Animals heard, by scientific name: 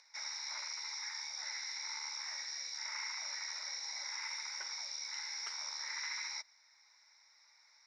Boana albopunctata, Boana lundii